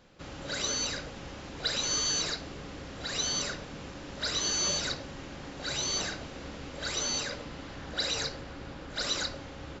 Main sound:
slide rail